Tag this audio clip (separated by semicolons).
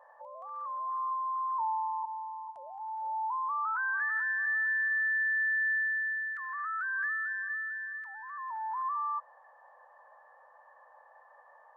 adventure; after; bright; cheerful; comes; game; happy; harmony; journey; meadow; movie; positive